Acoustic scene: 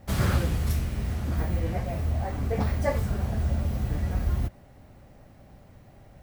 bus